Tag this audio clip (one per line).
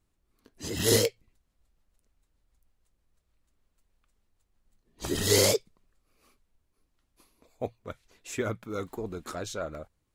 crachat
cracher
spit
crache
spitting
spucken